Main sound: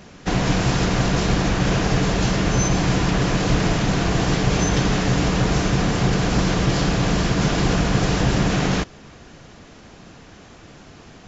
fan